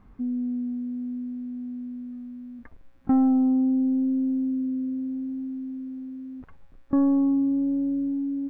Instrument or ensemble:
electric guitar